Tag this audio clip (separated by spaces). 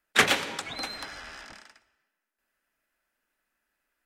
Door DoorOpen DoorOpening